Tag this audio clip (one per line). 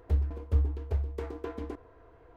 african
djembe
drum
fast
hand
loop
loopable